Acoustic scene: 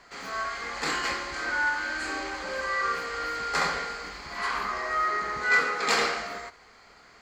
cafe